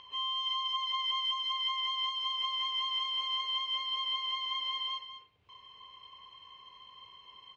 violin arco vib C5
violin arco vibrato
arco, vibrato, violin